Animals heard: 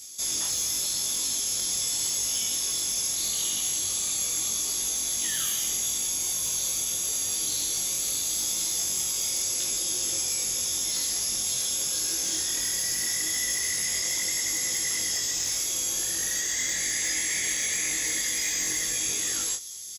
Buff-throated Woodcreeper, Cinnamon-throated Woodcreeper, Collared Forest-Falcon, Hauxwell's Thrush, unidentified bird